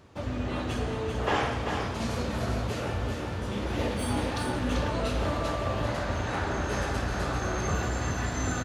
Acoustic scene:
cafe